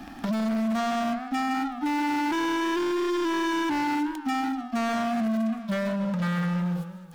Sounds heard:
wind instrument and woodwind instrument, musical instrument, music